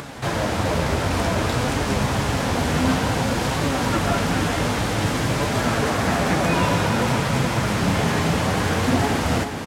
Square, Piazza, Plaza with few people - Stereo Ambience
A wide square in front of a church with only a few people, almost no traffic noise, summer in the city
ambiance, ambience, ambient, atmo, atmos, atmosphere, background, background-sound, field-recording, stereo